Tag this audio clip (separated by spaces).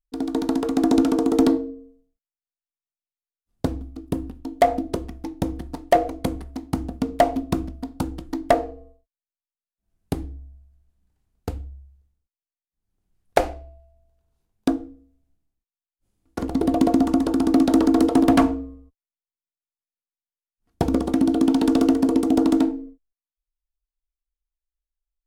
conga drum latin percussion roll